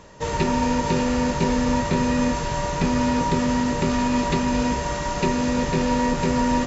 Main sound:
slide rail